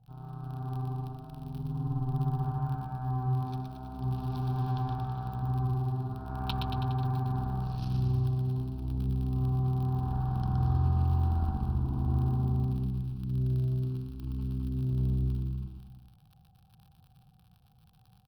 sound chamber pt I
Sound Chamber, Funkhaus Berlin